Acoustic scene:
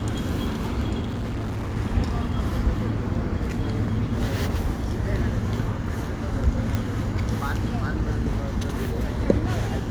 park